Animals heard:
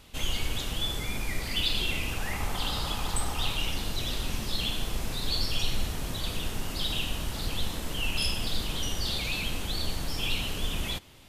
Black-and-white Warbler, Hairy Woodpecker, Red-eyed Vireo, Rose-breasted Grosbeak, Unknown